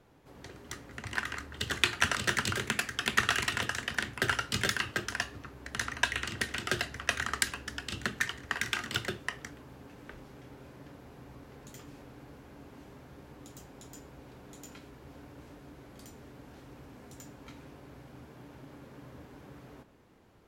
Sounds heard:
keyboard typing